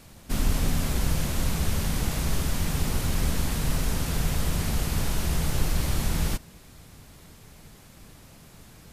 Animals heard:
Black-throated Green Warbler